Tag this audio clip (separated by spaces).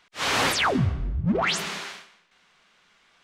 fx high pitch reverse sound synth Woosh